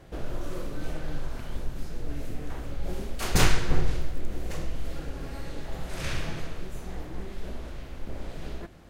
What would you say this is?
door opening and closing in a reverberant hall, with soft talk and voices. Recorded at the entrance of the Picasso Museum (Malaga, S Spain) during the exhibition entitled 'El Factor Grotesco'. OKM mics into PCM-M10 recorder